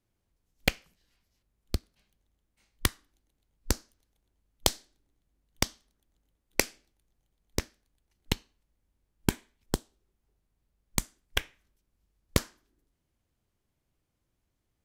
Sounds like punching a body. Recorded with a Zoom H2.